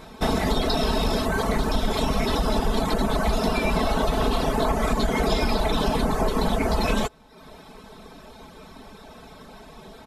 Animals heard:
Red-winged Blackbird